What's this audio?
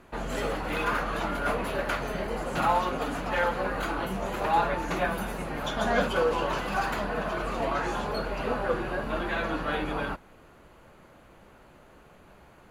Mono field recording of a busy restaurant. People chatting in English and silverware clattering.
field-recording, restaurant, vocals, people